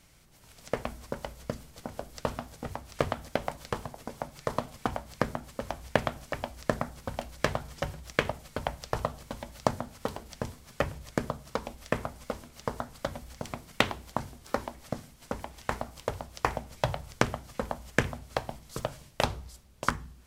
ceramic 10c startassneakers run
Running on ceramic tiles: low sneakers. Recorded with a ZOOM H2 in a bathroom of a house, normalized with Audacity.